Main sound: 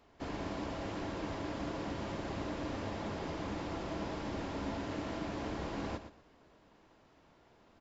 fan